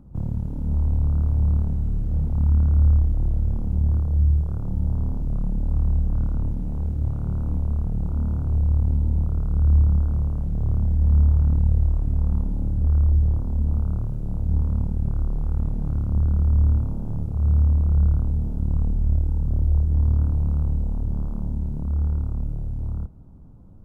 This drone is pitched in the key of D. It has a dark, burbling tone and a hint of wind/sea noise. It was recorded in Reaper using Synclavier V and Modular V software instruments by Arturia.
Ambient, Atmosphere, Horror, Scifi